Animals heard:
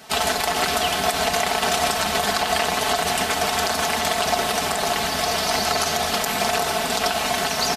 Chestnut-sided Warbler, Red-eyed Vireo